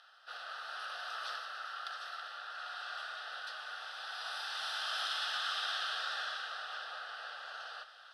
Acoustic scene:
bus